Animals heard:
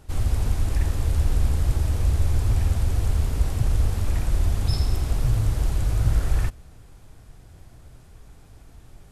Hairy Woodpecker